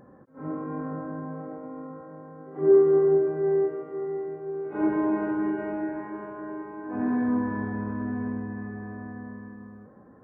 ghost piano 1
I guess people liked the original ghost piano. NO, I didn't rip it off, and here, I re-mastered it just to prove it. It's actually not that complicated if you have a DAW - it's just a piano with massive reverb and NO dry mix at all. So you hear the reverb but not the sound making the reverb - that's what makes it a "ghost" piano, get it?
This is the same bridge as the original, but higher quality and with the full reverb tail.
creepy, ghost, haunted, piano, reverb, spooky